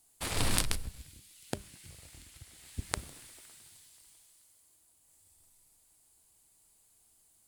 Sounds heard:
fire